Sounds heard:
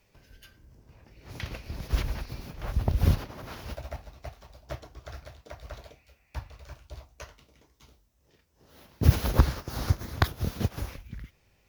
footsteps, keyboard typing